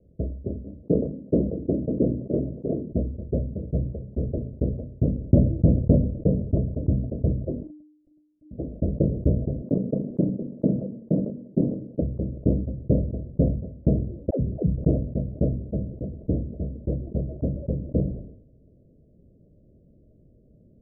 Sonicsnaps-OM-FR-poubelle
Playing the dustbins...
sonic, TCR, snaps, field-recording, Paris